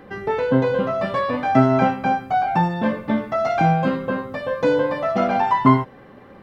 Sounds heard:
piano, keyboard (musical), musical instrument, music